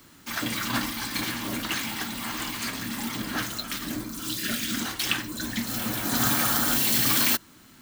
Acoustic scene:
kitchen